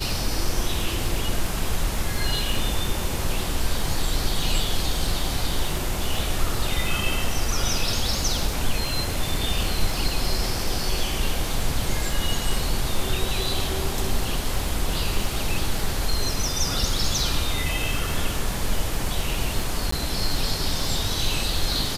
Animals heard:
Black-capped Chickadee, Black-throated Blue Warbler, Blackburnian Warbler, Chestnut-sided Warbler, Eastern Wood pewee, Ovenbird, Red-eyed Vireo, Wood Thrush